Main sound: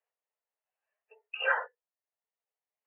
sneeze